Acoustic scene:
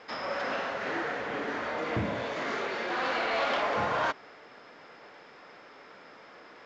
crowded indoor